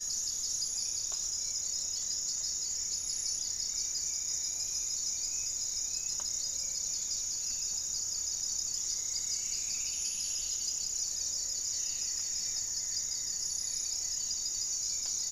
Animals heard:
Black-faced Antthrush, Black-spotted Bare-eye, Goeldi's Antbird, Gray Antwren, Gray-fronted Dove, Spot-winged Antshrike, Striped Woodcreeper